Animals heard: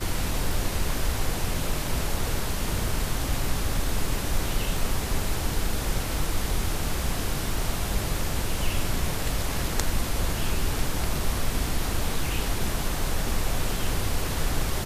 Red-eyed Vireo